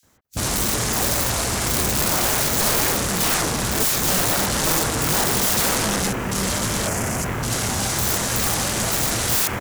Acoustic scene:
restaurant